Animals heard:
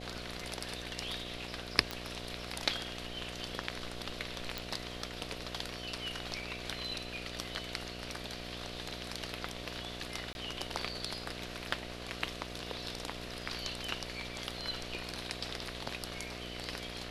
Apapane, Iiwi